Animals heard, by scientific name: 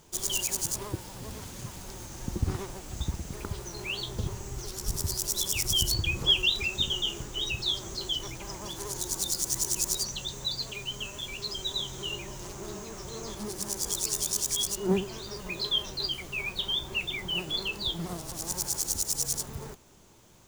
Pseudochorthippus parallelus